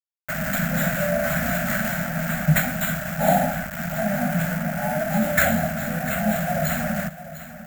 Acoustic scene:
cafe